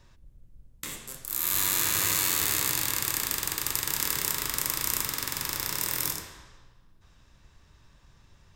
Squeaky Door
One of the squeakiest metal doors I've ever encountered. Recorded in a sparse, tiled bathroom with the Zoom H6. Many different creaks and squeaks to choose from.
foley, bathroom, echo, close, reverb, door, squeak, metal, eerie, creaky, creak, haunted, tile, echoey, squeaky, stall, field-recording, open